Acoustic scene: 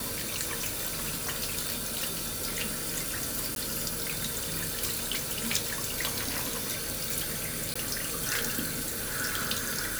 restroom